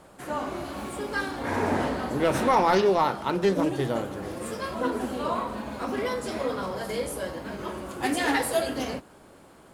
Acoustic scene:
cafe